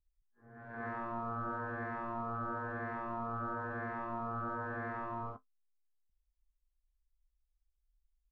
magnetic field 2
SFX suitable for vintage Sci Fi stuff.
Based on frequency modulation.